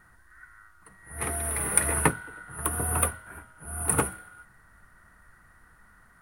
What It Would Sound Like If You Would Put A Security Camera In A FNAF Game, Or If You Would PUt A VHS Into A Tape Recorder.